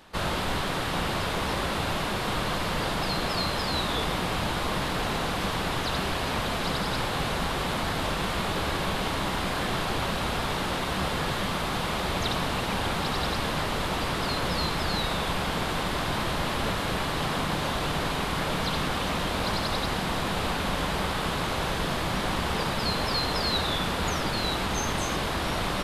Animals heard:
Cabanis's Ground-Sparrow